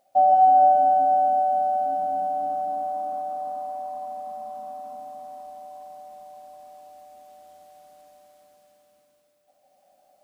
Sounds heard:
doorbell, door, domestic sounds and home sounds, alarm